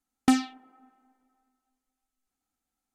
MOOG LEAD C
moog minitaur lead roland space echo
echo, lead, minitaur, moog, roland, space